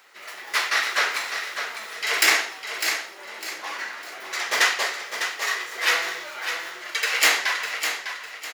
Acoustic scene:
restaurant